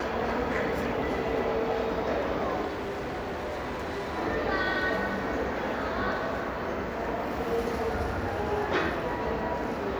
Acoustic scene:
crowded indoor